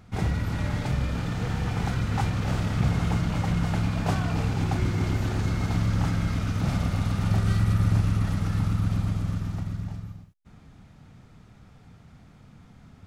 The Castlemaine Show happens every year in October. This year I went along with my trusty zoom H4. I love a pipe band, in this recording you geat a great stereo perspective of the band approaching from the distance and walking past. The next item in the street parade were the hot rods.
Australia, australian, bagpipes, field-recording, parade, scottish-pipes, street-parade